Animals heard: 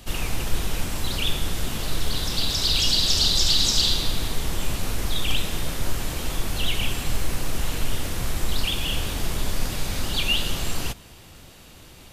Brown Creeper, Ovenbird, Red-eyed Vireo